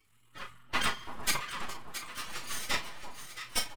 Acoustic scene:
kitchen